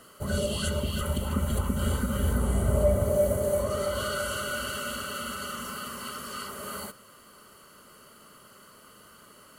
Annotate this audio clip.
Whispering Man
Vocal: Mr ROTPB
Recorded Tascam DR-05X
SFX conversion Edited: Adobe + FXs + Mastered
Soumdscape, effects, fx, Atmosphere, Horror, Ambient, Noise, Movie, Alien, Creatures, Futuristic, Voice, Field, space, Radio, Scary, Recording, Sound, Film, Vocal, Dark, Man, SFX, Cinematic, Whispering, sound-effects